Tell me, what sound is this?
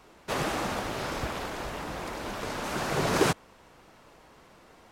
waves on a beach in costa rica, different perspectives, recorded with a sennheiser 416 on a zaxcom Deva V
playa, beach, shore, sea, waves, coast, costa, olas, seaside, oceano, mar, ocean